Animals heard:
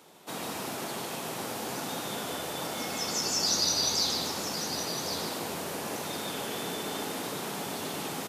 Black-capped Chickadee, Chestnut-sided Warbler, Eastern Wood pewee, Hermit Thrush, Red-breasted Nuthatch